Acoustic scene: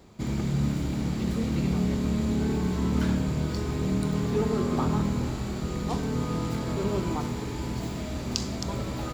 cafe